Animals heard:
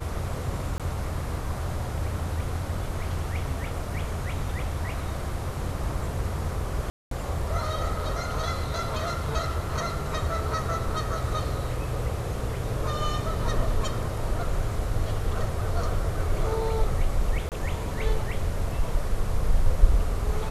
American Crow, Canada Goose, Northern Cardinal